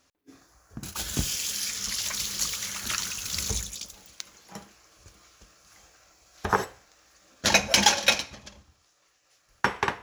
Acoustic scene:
kitchen